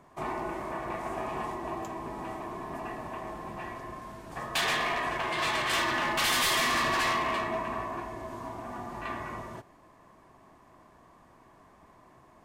A field recording of an old metal turning door at a bicycle garage in Eindhoven.
Recorded in 2001 with a minidisk recorder (thanks to Thijs van Gerwen) and a simple microphone. The results are quite disturbing though!
loud, horror, resonance, field-recording, metal-door